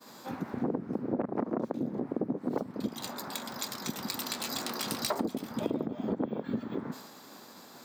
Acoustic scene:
residential area